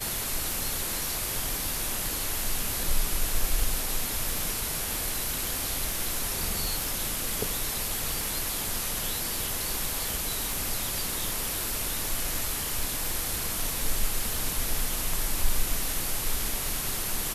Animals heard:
Eurasian Skylark